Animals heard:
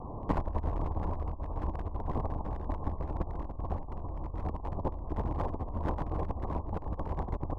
Ovenbird, Red-eyed Vireo